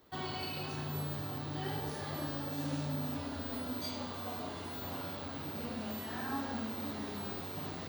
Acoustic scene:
cafe